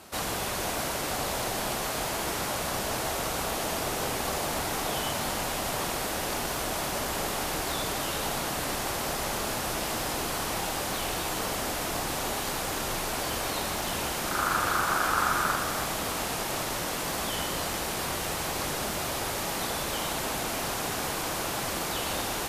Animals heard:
Blue-headed Vireo, Hairy Woodpecker